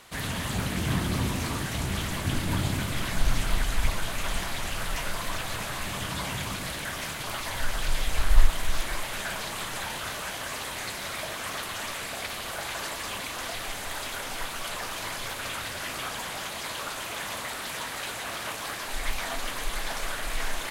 light rain & thunder.
Recorded from the inside of house. Water dropping down